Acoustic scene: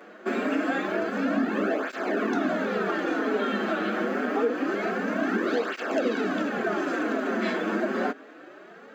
residential area